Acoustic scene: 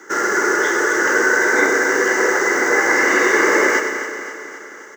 subway